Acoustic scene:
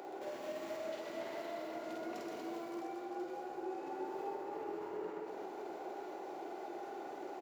bus